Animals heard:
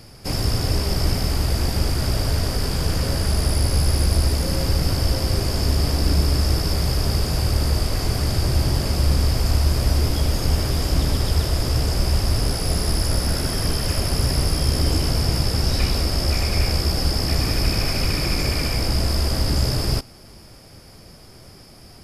Red-bellied Woodpecker